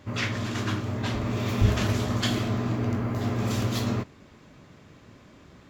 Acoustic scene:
restroom